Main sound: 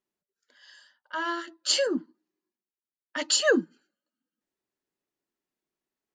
sneeze